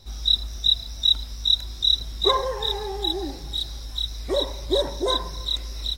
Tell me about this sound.
Crickets chirping and dog barking
Crickets chirp while a dog barks